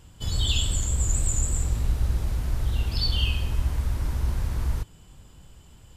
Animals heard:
Black-and-white Warbler, Hermit Thrush, Red-eyed Vireo